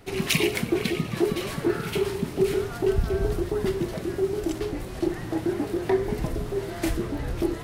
Playa del Carmen band warming up
A local music / dance troupe warming up for the daily public show in the evening. It's a little bit windy. But some interesting percussion textures.
Beach, drums, percussive